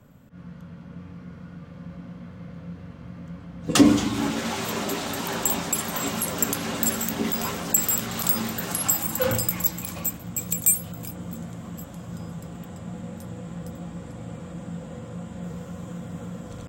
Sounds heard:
keychain, toilet flushing